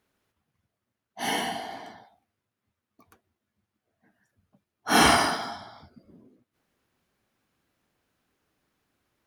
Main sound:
sigh